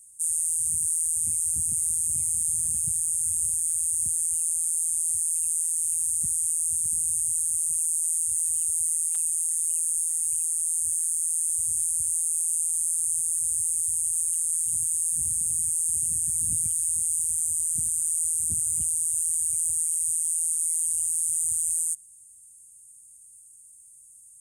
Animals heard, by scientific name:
Diceroprocta eugraphica